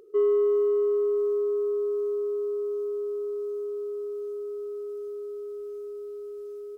Sample of a demung key from an iron gamelan. Basic mic, some compression, should really have shortened the tail a bit. The note is pelog 4, approximately a 'G#'